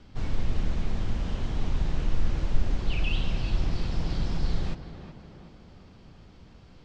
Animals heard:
Ovenbird, Red-eyed Vireo